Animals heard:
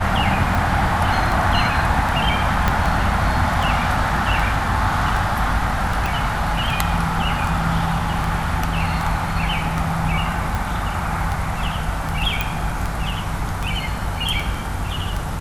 American Robin, Blue Jay